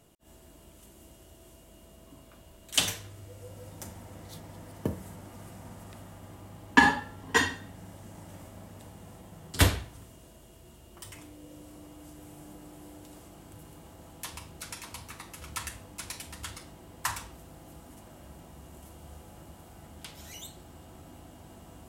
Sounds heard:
cutlery dishes, keyboard typing, microwave, window open close